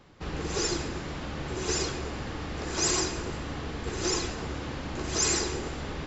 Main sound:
slide rail